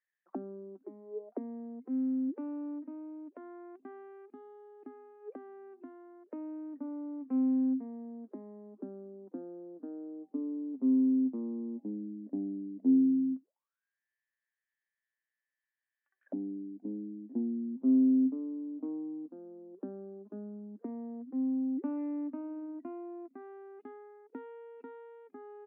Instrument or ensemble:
electric guitar